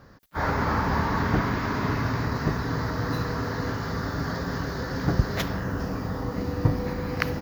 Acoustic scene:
street